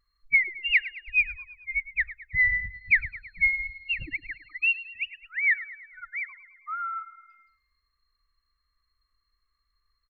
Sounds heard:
chirp and tweet, bird vocalization and bird call and bird song, bird, wild animals, animal